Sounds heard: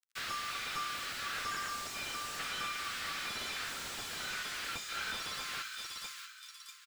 cutlery dishes, phone ringing, vacuum cleaner